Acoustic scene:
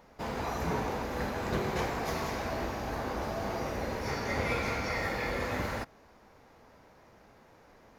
subway station